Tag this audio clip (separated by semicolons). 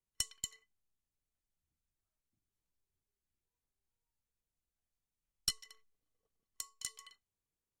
Stick; Wood